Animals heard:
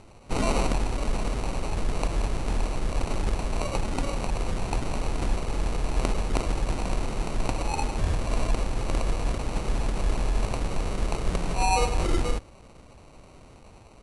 Hermit Thrush, Ovenbird